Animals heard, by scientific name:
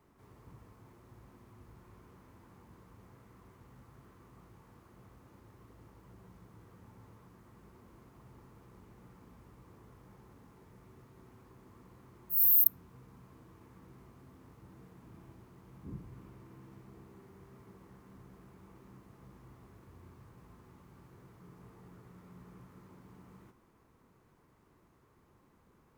Poecilimon sanctipauli